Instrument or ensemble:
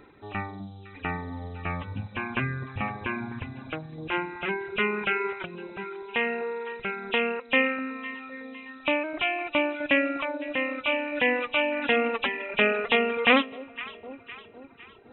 acoustic guitar